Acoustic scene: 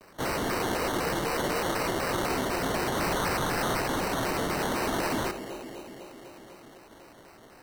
kitchen